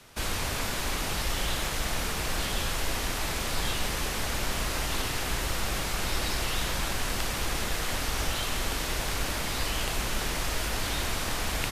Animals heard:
Red-eyed Vireo